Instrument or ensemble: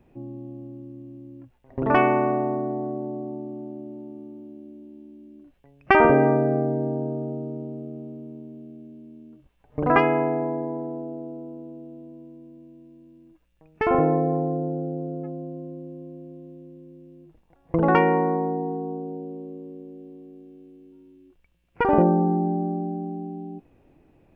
electric guitar